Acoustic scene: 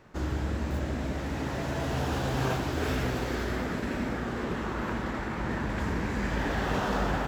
street